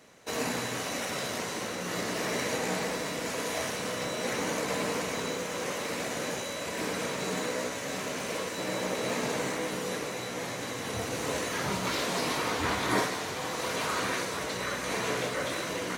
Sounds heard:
toilet flushing, vacuum cleaner